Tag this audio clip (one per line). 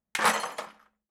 break
broken
bucket
crumble
glass
pottery
shatter
smash
smashed